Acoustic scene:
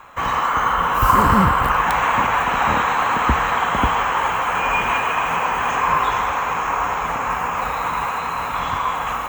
park